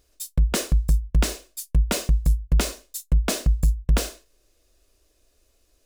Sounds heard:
snare drum, drum, percussion, musical instrument, music